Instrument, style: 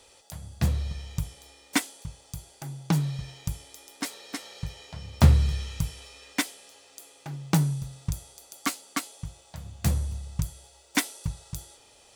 drum kit, soul